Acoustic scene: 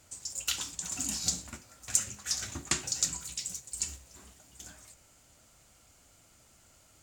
restroom